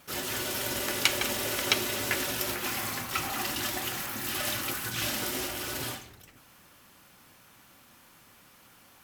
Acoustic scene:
kitchen